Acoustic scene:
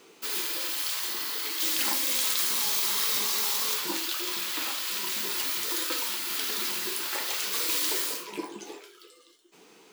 restroom